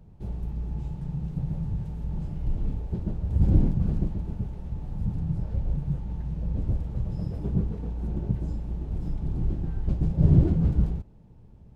san francisco BART ride 01
While riding the BART (Bay Area Rapid Transit) in Oakland CA one afternoon, I made this recording of the interior of one of the trains. The recording lasts for a couple of stops, and you can hear the announcements, door sounds, train sounds, and conversation of the people around us. This recording was made using a Zoom H4 on 5 August 2007.
field-recording, subway, mass-transit, bart, oakland, san-francisco, interior